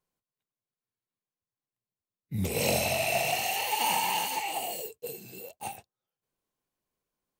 Guttural Monster Noises
Just me making some horrible noises with my mouth, and then putting them on the internet, like a normal normal human.
growls, horror, scary, beast, monsters, zombie, roar, cthulu